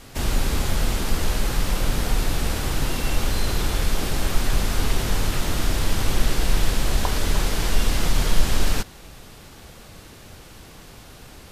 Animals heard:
Hermit Thrush